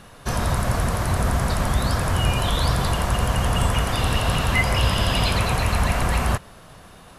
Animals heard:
Northern Cardinal